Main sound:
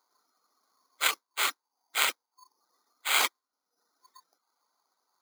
sniff